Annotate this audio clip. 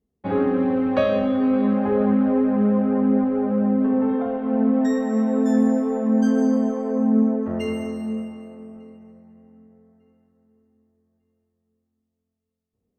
Piano, synth, resolving chord pattern in 3 parts. Gentle feel, slow tempo.
trailer, film-production, intro